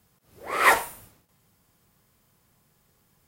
foley for my final assignment, a proyectile
bullet, proyectile, foley